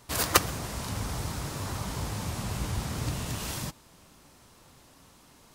Irish wolfhound & Finnish hound barking at Pukinmäki dog park in Helsinki. Phone recording, slightly RX:d.
bark, barking